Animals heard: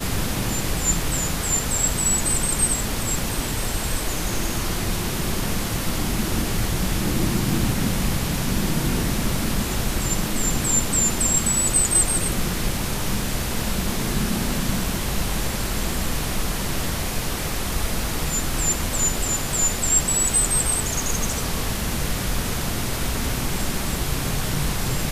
Golden-crowned Kinglet